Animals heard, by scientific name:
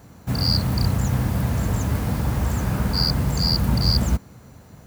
Eumodicogryllus bordigalensis